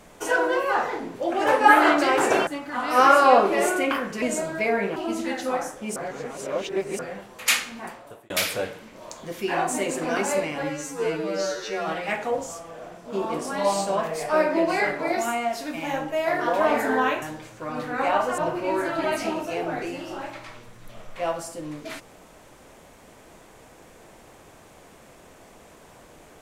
sanmiguel house chatter02
Lots of people talking in a house in San Miguel de Allende, MX
talking, speech, voices